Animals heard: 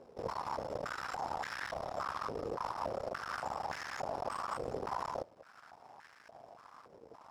Black-capped Chickadee